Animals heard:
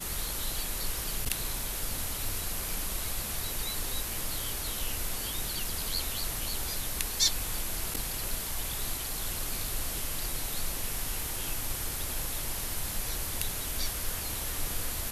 Eurasian Skylark, Hawaii Amakihi